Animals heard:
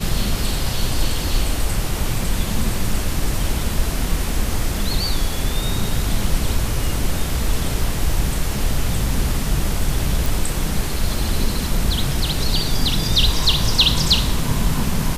Eastern Wood pewee, Ovenbird, Pine Warbler